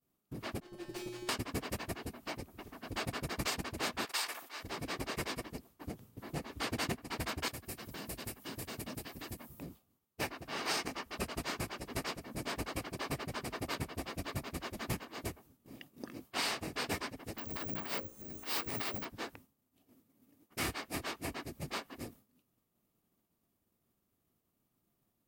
Dog - Snif - Sniffing - Animal - Breathing - Search
Animal, Breath, Breathing, Dog, Dogs, Search, Searching, Snif, Sniffing